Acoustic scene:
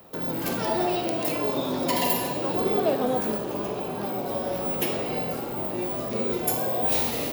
cafe